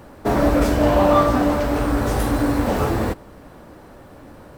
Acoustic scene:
cafe